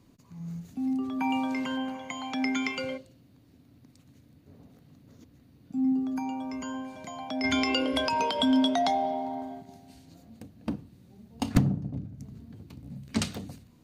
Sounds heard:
door open close, phone ringing